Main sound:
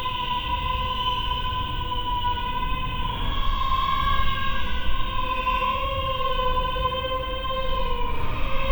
mosquito